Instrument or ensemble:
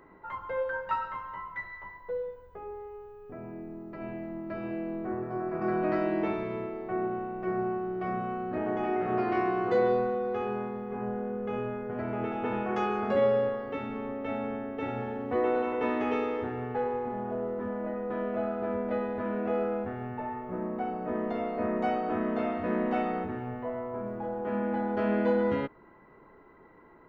solo piano